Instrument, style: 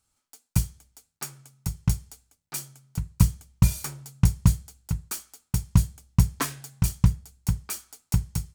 drum kit, rock